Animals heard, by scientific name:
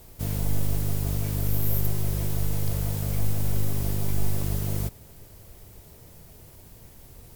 Poecilimon lodosi